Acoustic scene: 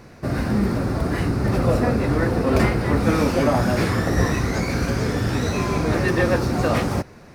subway